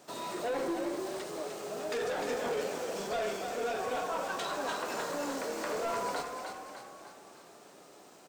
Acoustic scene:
restaurant